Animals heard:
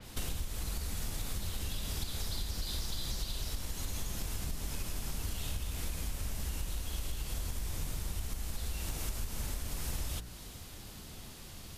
Black-capped Chickadee, Black-throated Green Warbler, Ovenbird, Red-eyed Vireo